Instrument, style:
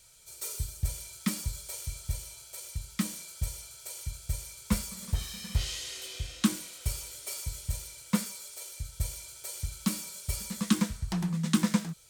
drum kit, hiphop